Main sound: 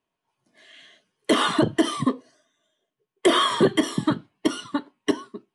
cough